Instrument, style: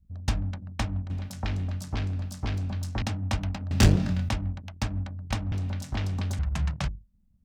drum kit, jazz